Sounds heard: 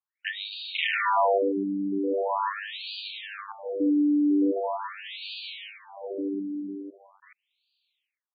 piano, keyboard (musical), musical instrument, music